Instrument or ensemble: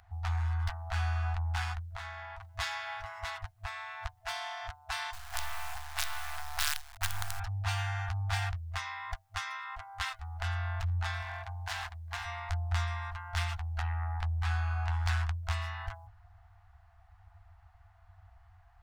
acoustic guitar